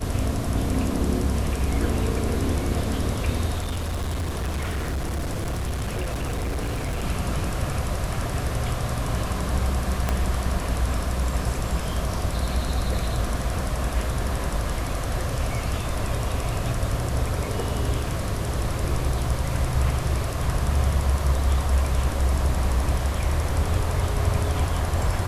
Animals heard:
Red-bellied Woodpecker, Song Sparrow